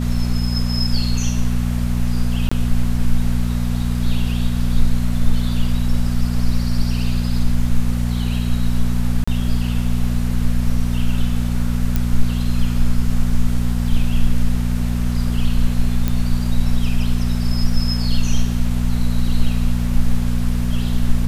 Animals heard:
Black-throated Green Warbler, Eastern Wood pewee, Ovenbird, Pine Warbler, Red-eyed Vireo, Winter Wren